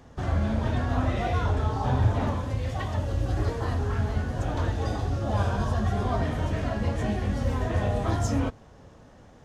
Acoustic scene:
restaurant